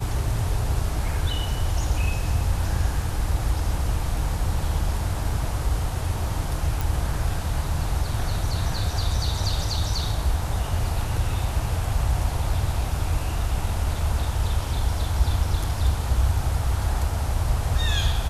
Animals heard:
Blue Jay, Gray Catbird, Ovenbird